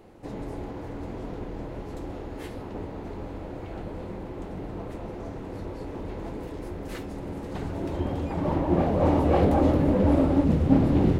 The tram stops and starts again, some people are talking. There is a curve and a lot of noise from the tracks.